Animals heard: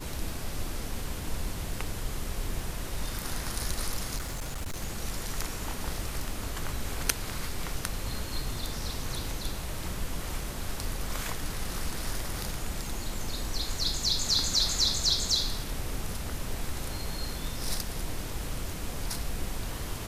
Black-and-white Warbler, Black-throated Green Warbler, Ovenbird